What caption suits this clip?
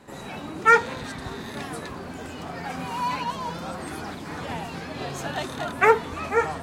Playground Milton Park 3
Recording of loads of children and adults on a a playground.
Location: Milton Park, Cambridge, UK
Equipment used: Zoom H4 recorder
Date: 24/09/15
adults, children, kids, play, playground, talking